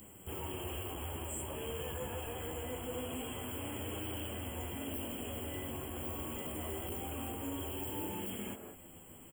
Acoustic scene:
street